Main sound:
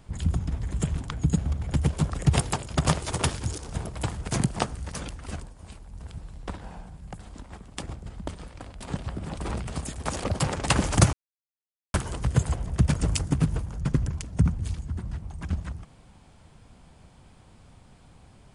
horse neigh